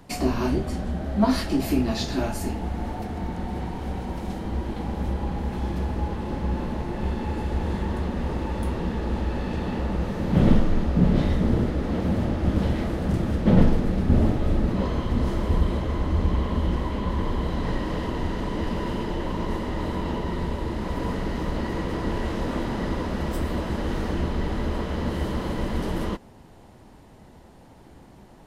Munich subway train. Recorded with Zoom H1. Unfortunately with some wind noise.